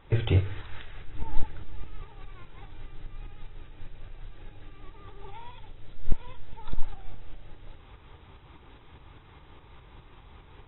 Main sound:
mosquito